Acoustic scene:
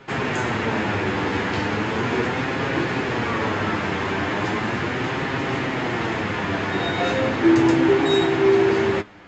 subway station